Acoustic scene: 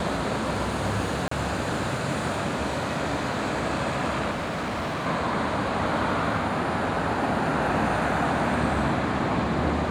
street